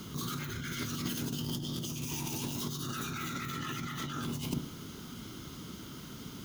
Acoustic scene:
restroom